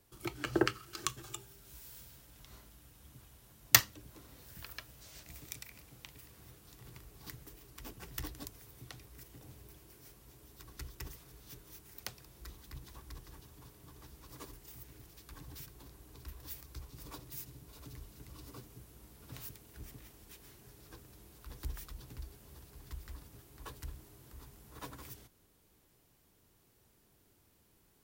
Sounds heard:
light switch